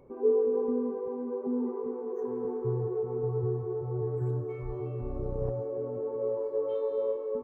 lost in love
Very dramatic "ethereal" moment.. maybe love!
Made with Reason!
cinematic, film, atmosfera, movie, dramatic, atmos